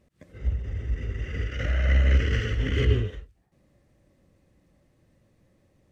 Bear growl, emulated using human voice and vocal transformer
animal, bear, beast, breath, breathe, breathing, creature, growl, horror, inhale, monster, roar, scary